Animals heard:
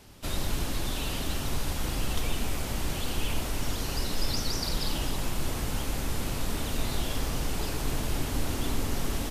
Red-eyed Vireo, Yellow-rumped Warbler